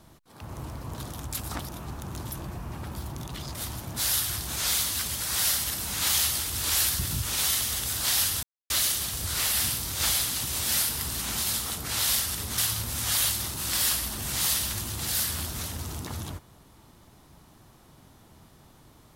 walking through leaves